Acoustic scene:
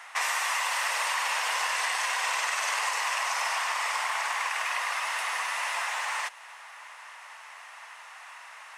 street